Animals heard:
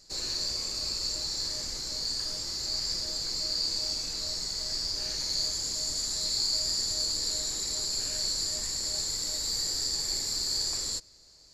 Black-faced Antthrush, Tawny-bellied Screech-Owl